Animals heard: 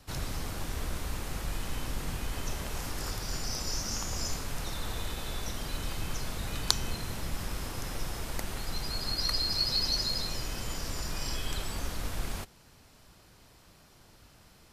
Black-throated Blue Warbler, Blue Jay, Golden-crowned Kinglet, Red Crossbill, Red-breasted Nuthatch, Unknown, Winter Wren, Yellow-rumped Warbler